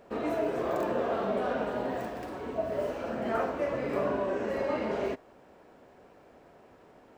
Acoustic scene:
subway station